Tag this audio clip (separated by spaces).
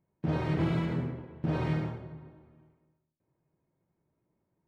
cinema cinematic drama film movie orchestral suspense tension